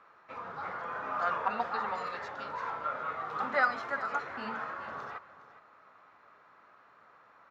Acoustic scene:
restaurant